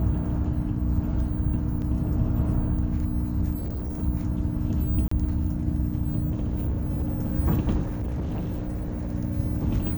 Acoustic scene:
bus